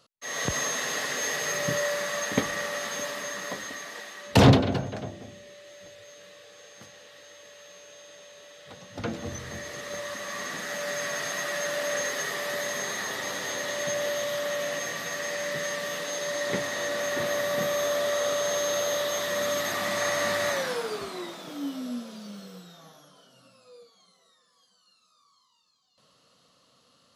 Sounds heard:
door open close, footsteps, vacuum cleaner